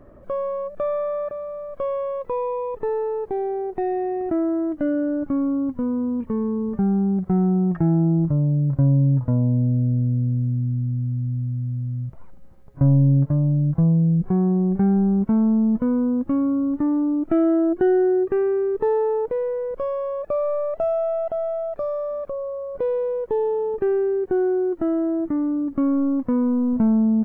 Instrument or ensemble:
electric guitar